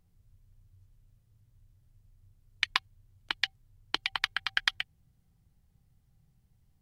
Sound of wooden musical spoons being clapped; recorded in the LAB sound booth at Confederation College.
Sound has a clunky feel to it, as well as starts slowly and progressively gets faster.
clap, musical-spoons